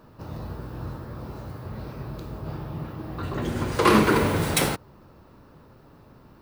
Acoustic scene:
elevator